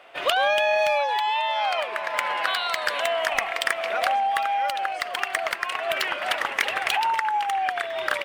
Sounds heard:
cheering, human group actions